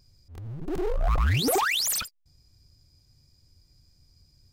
Glitch 1 - Rising pitch
A glitch sound effect generated with BFXR.
glitch, lo-fi, noise, bfxr, digital